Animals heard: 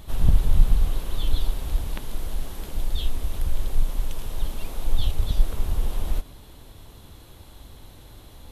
Hawaii Amakihi